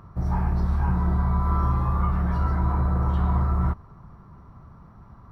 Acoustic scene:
elevator